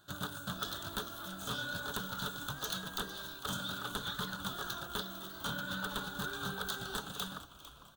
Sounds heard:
human voice